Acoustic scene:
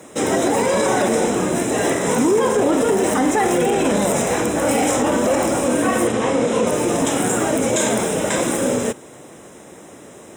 crowded indoor